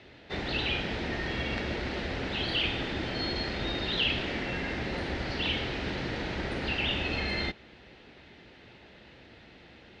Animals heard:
Black-capped Chickadee, Eastern Chipmunk, Hermit Thrush, Red-eyed Vireo